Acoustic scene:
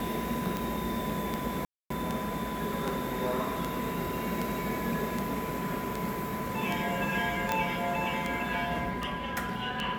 subway station